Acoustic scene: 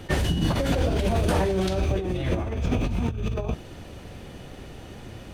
subway